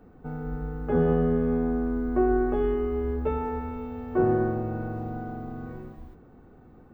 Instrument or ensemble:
solo piano